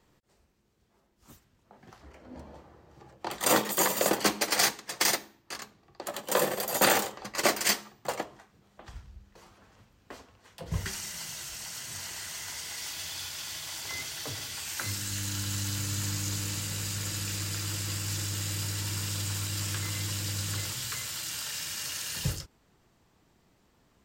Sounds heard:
cutlery dishes, footsteps, microwave, running water, wardrobe drawer open close